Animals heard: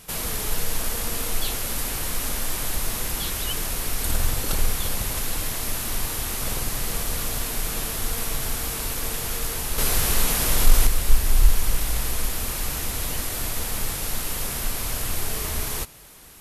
Eurasian Skylark